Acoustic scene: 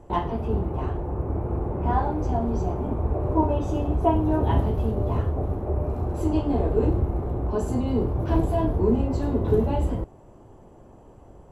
bus